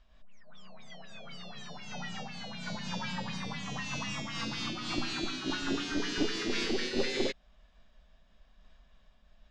Stab fx for hardstyle, house
Created with audacity
electro, fx, hardstyle, hit, house, stab